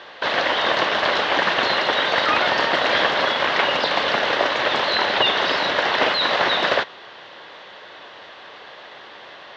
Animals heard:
Iiwi, Warbling White-eye